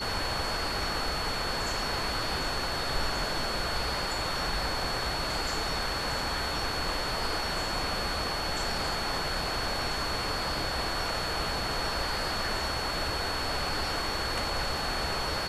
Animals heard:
Rufous-capped Warbler